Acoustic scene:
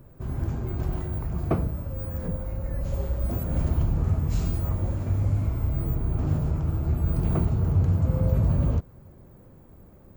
bus